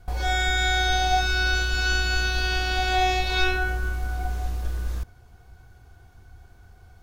Tenor Nyla F#5
A bowed banjo from my "Not so exotic instruments" sample pack. It's BORN to be used with your compositions, and with FL Studio. Use with care! Bowed with a violin bow. Makes me think of kitties with peppermint claws.
Use for background chords and drones.
banjo, violin-bow